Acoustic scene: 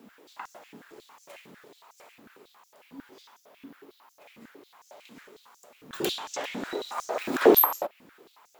elevator